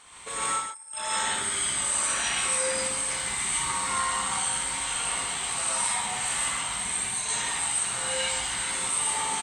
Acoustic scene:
cafe